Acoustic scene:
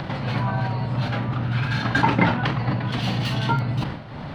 restaurant